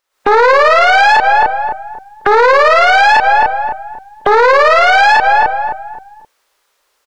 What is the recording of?
jsyd klaxon
Synthesized version of a klaxon sound effect used in the 1960s star trek show. I analyzed a recording of the original sound and then synthesized it using my own JSyd software.